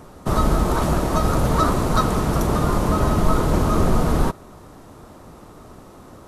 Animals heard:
Canada Goose